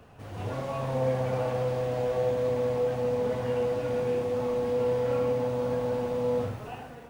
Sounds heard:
race car and auto racing, accelerating and revving and vroom, car, motor vehicle (road), vehicle, engine